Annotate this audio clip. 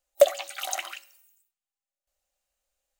Water being poured into a dry pyrex bowl. Zoom h6.
It sounds like weeing actually. Tell me what you use it for.
Composer and Sound Designer.